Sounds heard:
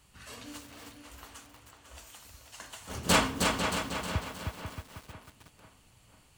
cutlery dishes, footsteps, microwave